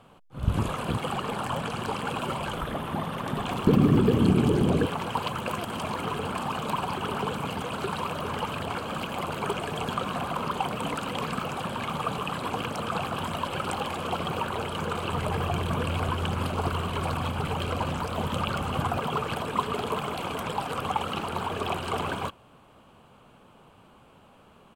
Wasser-Kleiner Bach4
Small stream flowing in the forrest
flowing, stream, water